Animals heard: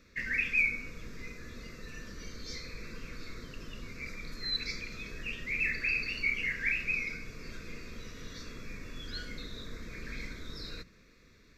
Apapane, Hawaii Amakihi, Iiwi, Omao, Red-billed Leiothrix